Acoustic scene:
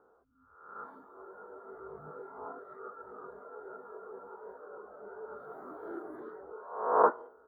restroom